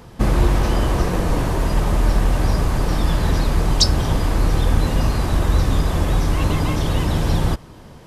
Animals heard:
Rufous-capped Warbler